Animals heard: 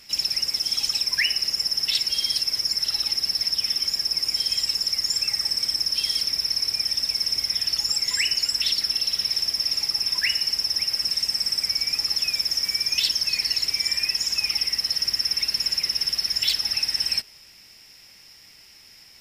D'Arnaud's Barbet, Klaas's Cuckoo